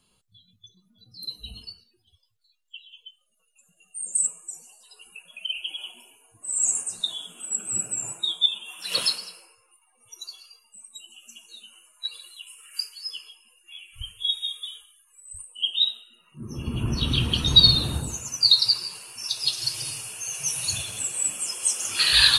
Robin singing, so nice. Had to remove a lot of annoying traffic noise so hopefully the recording is ok.